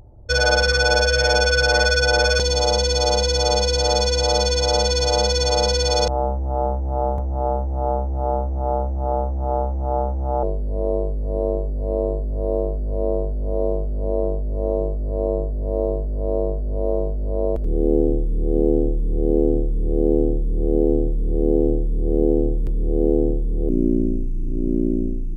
A member of The Star Federation is brain scanned to secure he isn't a infiltrated vulcan spy. Only one is accepted in the Enterprice crew: Spock.
Galaxy, scanning, Federation, Star, memory, brain, SPACE